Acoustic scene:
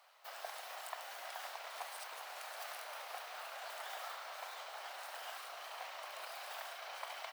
residential area